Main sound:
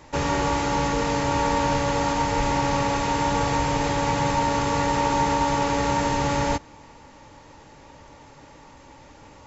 fan